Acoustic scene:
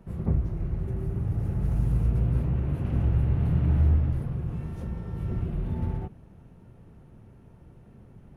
bus